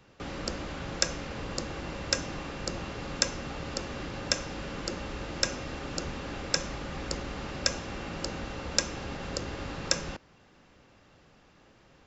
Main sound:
valve